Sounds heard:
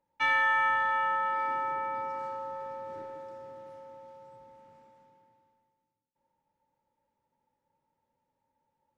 church bell, percussion, musical instrument, music, bell